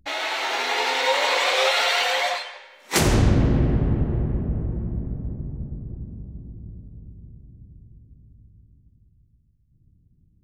⇢ GREAT Fx Strings Riser Impact
Strings Riser Impact. Processed in Lmms by applying effects.
impact, orchestral, orchestral-riser, riser, riser-orchestral, strings-impact, strings-riser